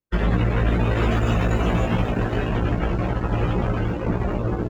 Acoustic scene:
street